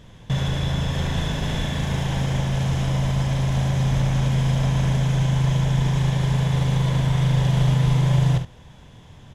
motorcycle dirt bike motocross onboard riding medium speed stereo